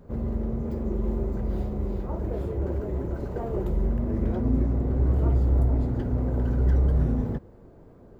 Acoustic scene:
bus